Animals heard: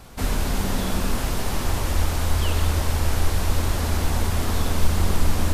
Blue-headed Vireo